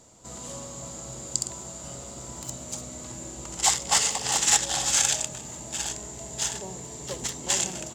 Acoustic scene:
cafe